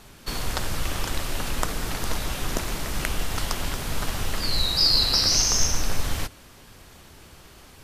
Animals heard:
Black-throated Blue Warbler, Eastern Wood pewee, Red-eyed Vireo